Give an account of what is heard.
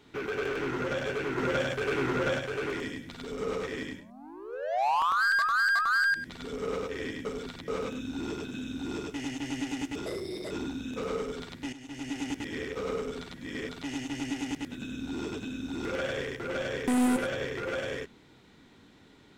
Part of robotic music on a nameless bar on a nameless place. Not even Skywalker puts his feet there. Different music, not amusing for humans, but robots seem to have taste for this noise.
robots, songs, androids, music